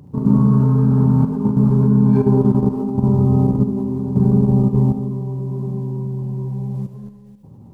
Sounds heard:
singing, human voice